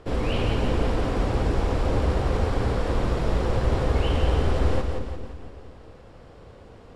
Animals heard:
Great Crested Flycatcher